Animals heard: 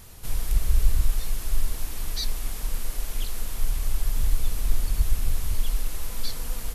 Hawaii Amakihi, House Finch